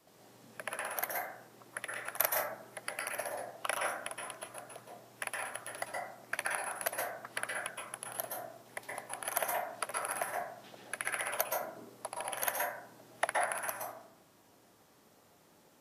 Slowly using the scrollwheel on an old mouse
Someone scrolling down a webpage or Word doc, or whatever!